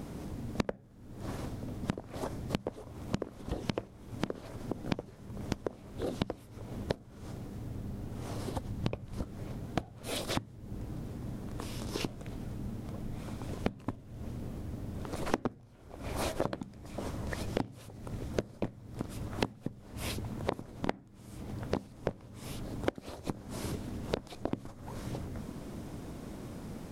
sfx turnschuhe auf parkett 02
Walking on wooden floor with sport shoes
running, steps, walking